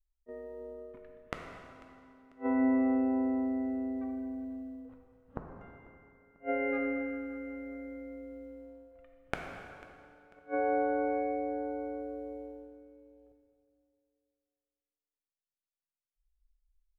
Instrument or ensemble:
electric guitar